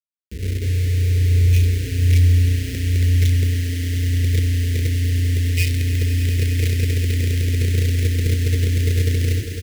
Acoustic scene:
car